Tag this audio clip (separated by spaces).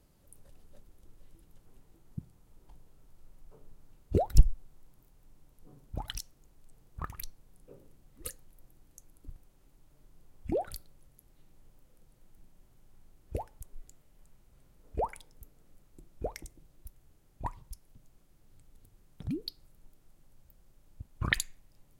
blub water